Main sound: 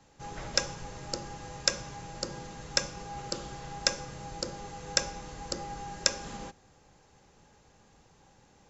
valve